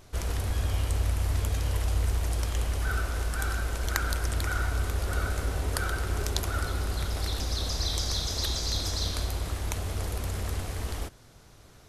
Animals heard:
American Crow, Ovenbird